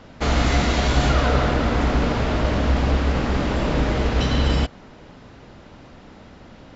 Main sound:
fan